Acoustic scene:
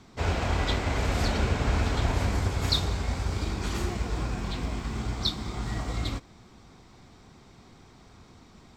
residential area